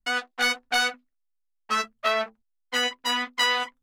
Modern Roots Reggae 14 090 Bmin A Samples